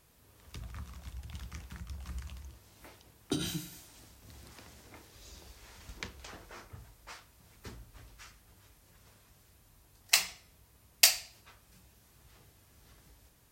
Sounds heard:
footsteps, keyboard typing, light switch